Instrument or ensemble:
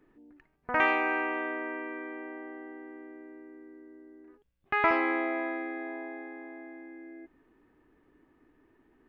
electric guitar